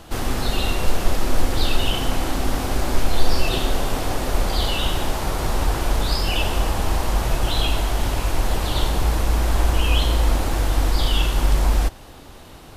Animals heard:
Red-eyed Vireo